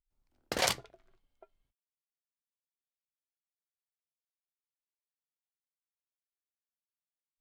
OWI CanCrush
drink can being crushed
can, crumple, crunch, crush